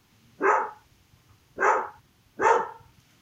Distant Dog Barks
A dog barking a bit of distance away.